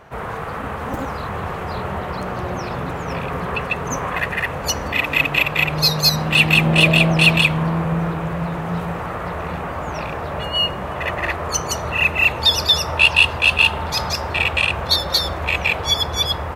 Omsk Victory park 10 1
Athmosphere in the Victory park, Russia, Omsk. Slightly into the interior of the park, lake wetland. Loud sound of bird. Hear noise of cars from nearby highway.
XY-stereo.
Russia, noise, athmosphere, lake-wetland, Omsk, victory-park, bird, park